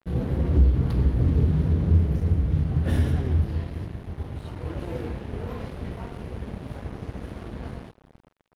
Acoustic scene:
subway station